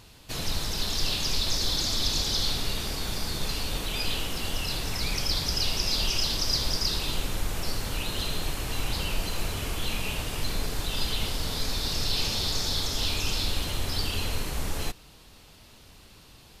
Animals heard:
Ovenbird, Red-eyed Vireo